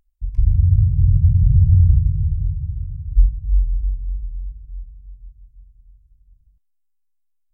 Bassy Ambient Sounds/Hits
A few noises created by hitting the mic and its surrounding surfaces, with a big boost of bass, normalised and reverbed. Created by Hjalmar for Red Moon Roleplaying.
ambient, bass, bassy, boom, dark, hits, low, noises